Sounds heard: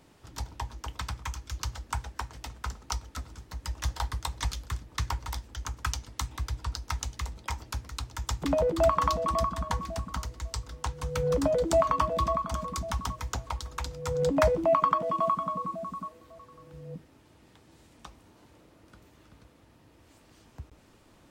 keyboard typing, phone ringing